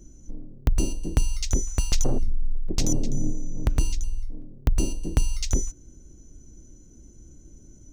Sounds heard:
drum kit, percussion, musical instrument, music